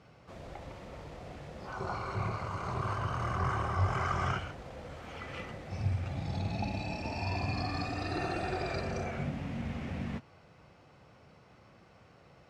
Growl + Cough
Suspense, Orchestral, Thriller
Orchestral, Thriller, Suspense